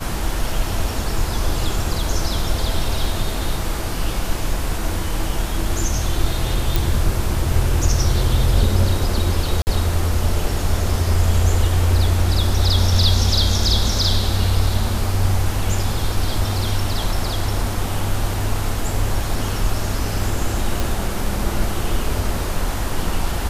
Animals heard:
Black-capped Chickadee, Blackburnian Warbler, Ovenbird